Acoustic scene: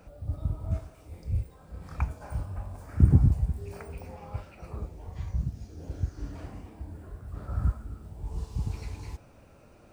elevator